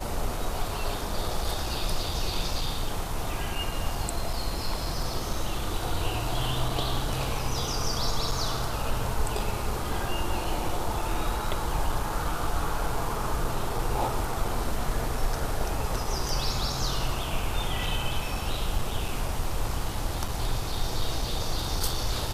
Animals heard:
American Robin, Black-throated Blue Warbler, Chestnut-sided Warbler, Eastern Wood pewee, Ovenbird, Scarlet Tanager, Wood Thrush